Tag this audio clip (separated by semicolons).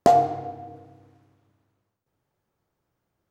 ambient; drum; field-recording; fx; hit; industrial; metal; percussion